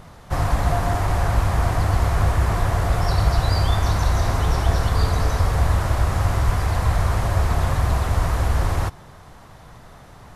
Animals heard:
American Goldfinch